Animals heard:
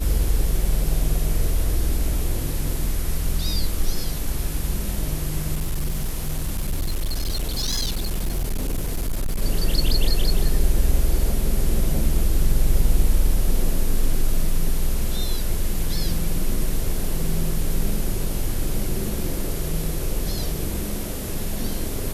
Hawaii Amakihi